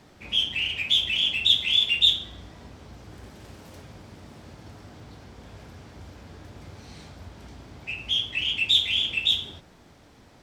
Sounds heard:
bird, wild animals, animal